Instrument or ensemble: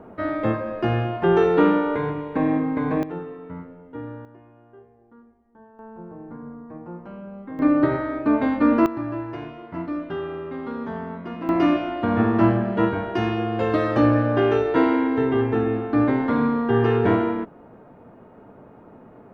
solo piano